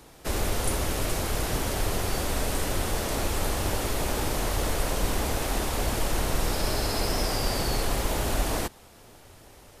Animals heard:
Orange-crowned Warbler, Pacific-slope Flycatcher